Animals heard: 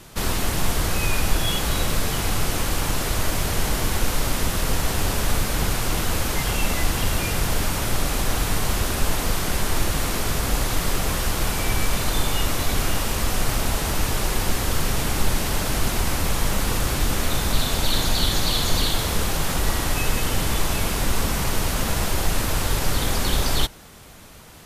Hermit Thrush, Ovenbird